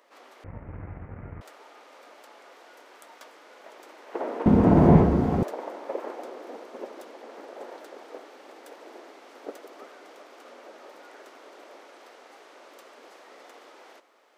Rain and thunder in Beijing
Heavy rain and thunder, dripping sounds on AC-unit. Someone playing a flute in one of the other buildings in the distance.
Beijing, rain